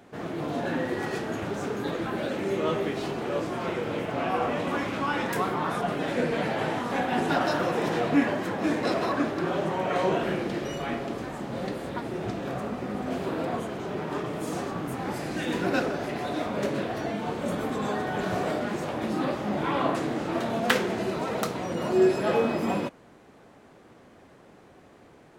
Cards at Student Canteen (surround ambience)
Surround ambience recording of students sitting outside the canteen talking and playing cards. Recorded in the Piazza (University of Pretoria student centre) using double MS. Sennheiser MKH40 on rear and front Mid, and Sennheiser MKH30 on shared Side, decoded into a 5.1 mix.